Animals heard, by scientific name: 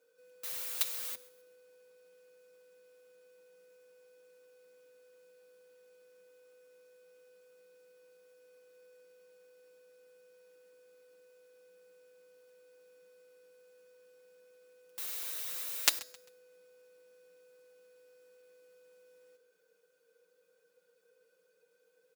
Leptophyes punctatissima